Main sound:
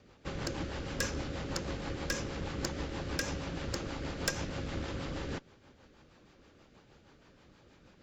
valve